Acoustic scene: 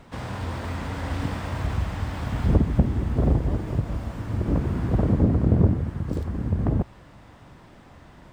street